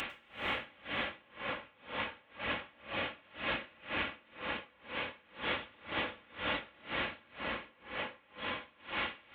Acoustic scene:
park